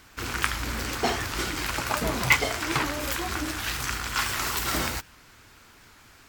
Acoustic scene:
restaurant